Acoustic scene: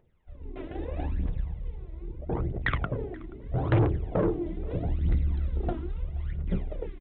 elevator